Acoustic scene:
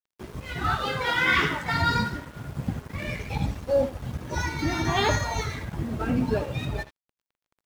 residential area